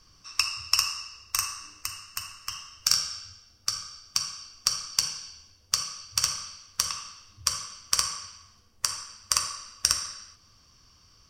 Pull up the clock.
Recorded with Zoom H1. Pulled up the old clock. Edited the recording in Sound Forge.